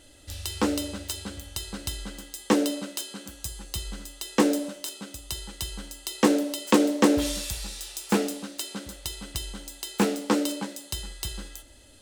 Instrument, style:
drum kit, afrocuban